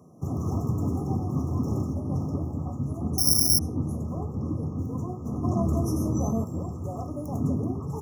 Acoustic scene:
bus